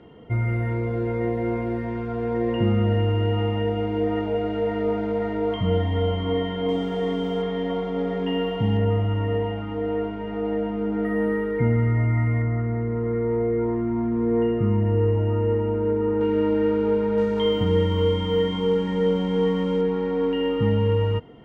Little boc melody - soft synths in ableton , spliced and reverb.